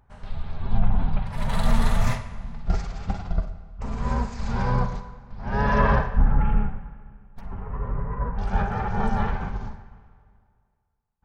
Predator creatures
Played around with couple of animal sounds made by various people.
Sounds by:
scary, growl, roar, dinosaur, beast, creature, vocalization, monster, animal